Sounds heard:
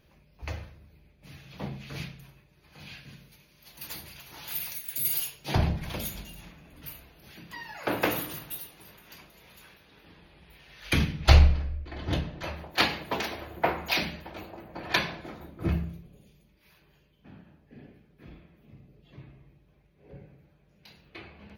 door open close, footsteps, keychain